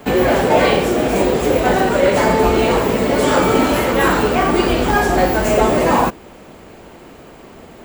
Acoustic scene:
cafe